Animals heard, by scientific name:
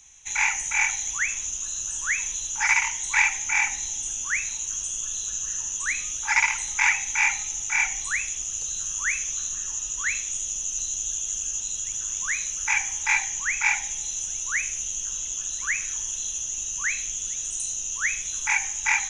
Boana raniceps, Leptodactylus fuscus, Scinax fuscovarius